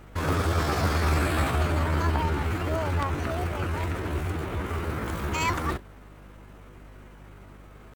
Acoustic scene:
street